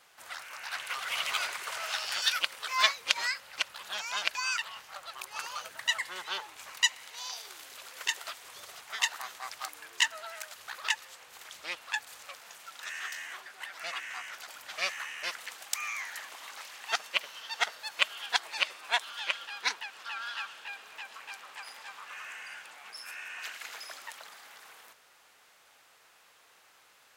Birds in park
Birds in a park in Westminster recorded on Zoom H4
Urban, Ambiance, Passing, Environment, outside, Field-Recording, Countryside, Birds, Ducks, City, Park, Public, People, Movie